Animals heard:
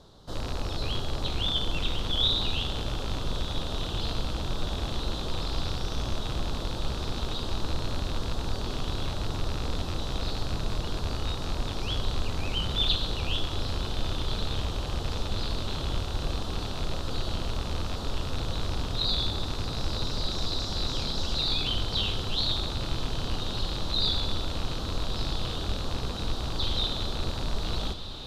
Black-throated Blue Warbler, Blue-headed Vireo, Eastern Wood pewee, Ovenbird, Red-eyed Vireo, Scarlet Tanager